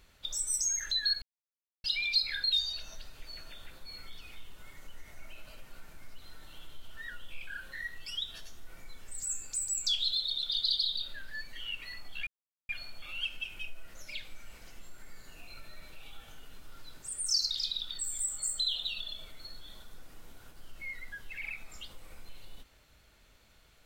Birds chirping in spring season audio effects realized with Tascam DR-40X